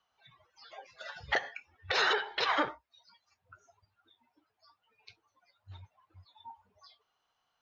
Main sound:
cough